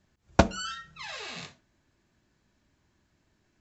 Door opening with a knock
Chirp, Door, knock, open, opening